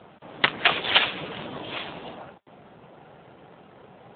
Stick Breaking sound from outside.